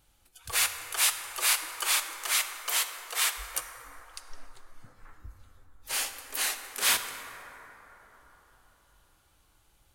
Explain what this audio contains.
Spray Bottle sounds
febreeze, spray, spray-bottle